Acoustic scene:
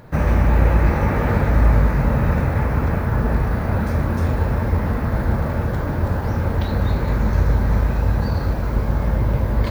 residential area